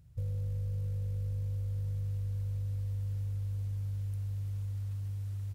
This sample pack contains eleven samples of the springs on an anglepoise desk lamp. I discovered quite by accident that the springs produced a most intriguing tone so off to the studio I went to see if they could be put to good use. The source was captured with two Josephson C42s, one aimed into the bell-shaped metal lampshade and the other one about 2cm from the spring, where I was plucking it with my fingernail. Preamp was NPNG directly into Pro Tools with final edits performed in Cool Edit Pro. There is some noise because of the extremely high gain required to accurately capture this source. What was even stranger was that I discovered my lamp is tuned almost perfectly to G! :-) Recorded at Pulsworks Audio Arts by Reid Andreae.